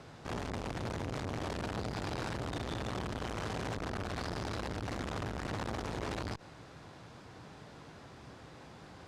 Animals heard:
Black-capped Chickadee, Eastern Phoebe